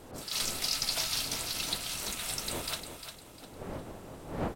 jx-fryingfish
Sound of frying a fish in a pan of oil. Taken with a mobile phone.